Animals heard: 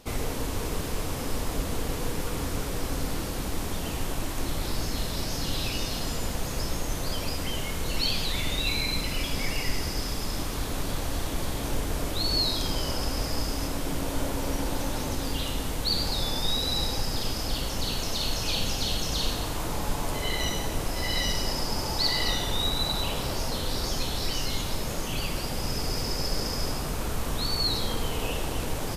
Blue Jay, Brown Creeper, Chestnut-sided Warbler, Common Yellowthroat, Dark-eyed Junco, Eastern Wood pewee, Ovenbird, Red-eyed Vireo, Rose-breasted Grosbeak